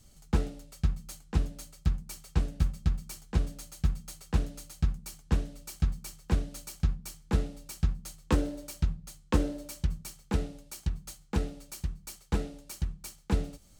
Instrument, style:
drum kit, dance